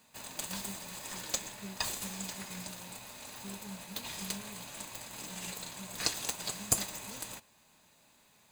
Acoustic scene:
kitchen